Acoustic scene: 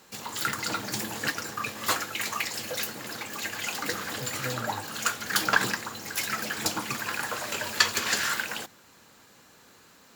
kitchen